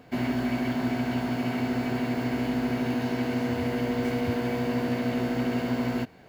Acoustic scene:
kitchen